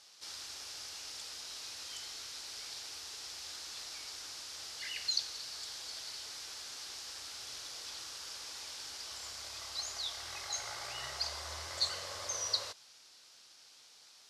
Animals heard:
Gray Catbird